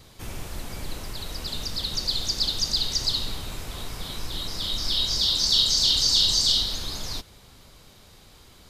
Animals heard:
Chestnut-sided Warbler, Ovenbird